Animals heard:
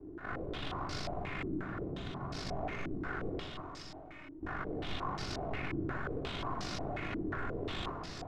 Steely-vented Hummingbird